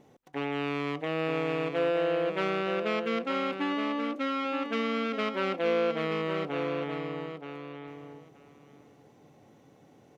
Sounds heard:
wind instrument and woodwind instrument, musical instrument, music